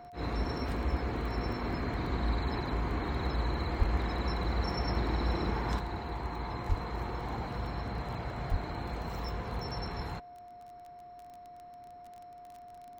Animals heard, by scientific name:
Xenogryllus marmoratus